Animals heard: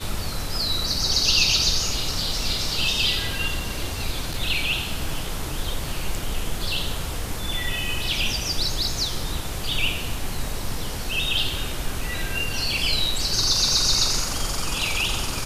American Robin, Black-throated Blue Warbler, Chestnut-sided Warbler, Ovenbird, Red Squirrel, Red-eyed Vireo, Rose-breasted Grosbeak, Wood Thrush